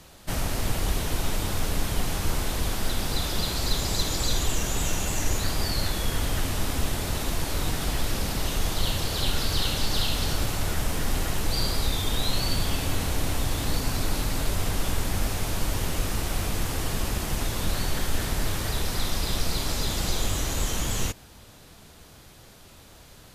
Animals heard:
Black-and-white Warbler, Black-throated Blue Warbler, Eastern Wood pewee, Ovenbird, Veery